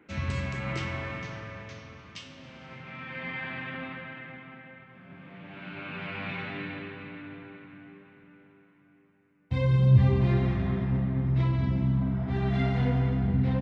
Emotional Original Soundtrack - LAST DAYS
An original composition I made in Fl Studio a really while back and forgot about it. It's different from other tracks and has a lot of reverb. Hope you like it :)
drums, chill, beautiful, dramatic, film, movie, fantasy, post-apocalyptic, original, strings, emotional, guitar, piano, apocalyptic, drama, soundtrack, adventure